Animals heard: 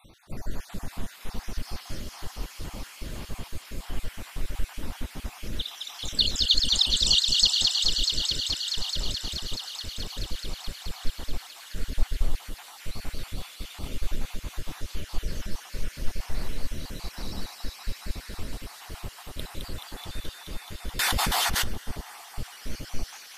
Black-throated Blue Warbler, Eastern Wood pewee, Ovenbird, Pine Warbler